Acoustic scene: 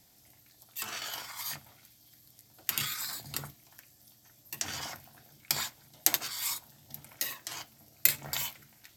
kitchen